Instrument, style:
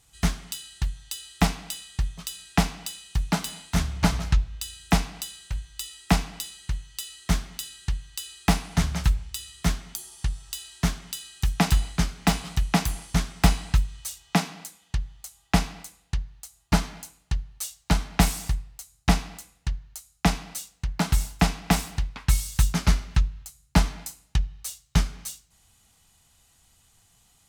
drum kit, rock